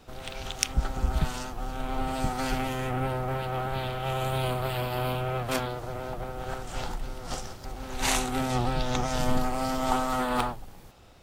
Bee buzzing
buzzing, buzz, insect, Bee, fly